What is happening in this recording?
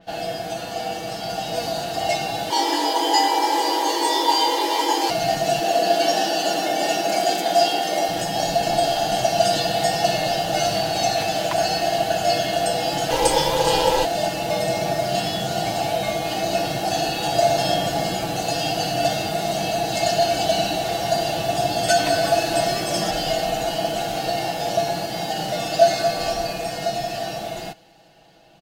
A symphony of cowbells, sounds of cattle grazing in the Carson Iceberg Wilderness, Sierra Nevada Mountains, California